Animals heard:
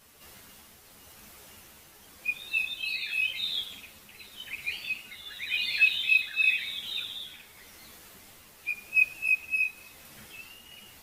Sulphur-breasted Bushshrike, White-browed Robin-Chat